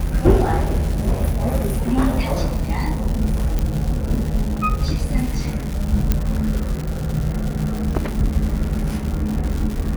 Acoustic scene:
elevator